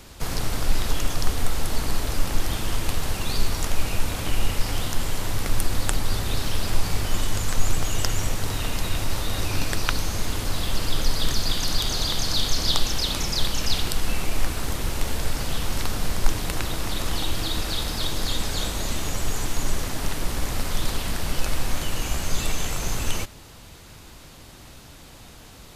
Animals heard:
American Robin, Black-and-white Warbler, Black-throated Blue Warbler, Blue Jay, Ovenbird